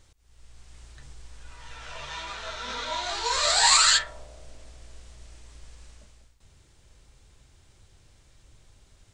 bass guitar pitch
running a coin up and down on a bass guitar string (pitch manipulated)
bass, guitar, manipulated, MTC500-M002-s14, pitch